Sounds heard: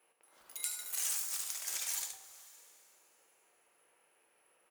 glass